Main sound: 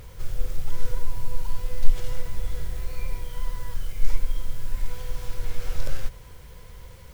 mosquito